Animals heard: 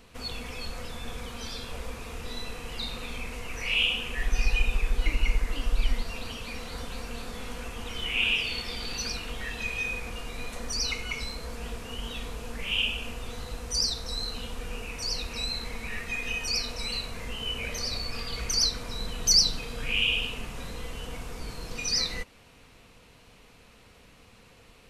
Apapane, Hawaii Amakihi, Iiwi, Warbling White-eye